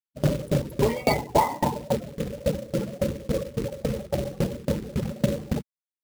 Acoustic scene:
elevator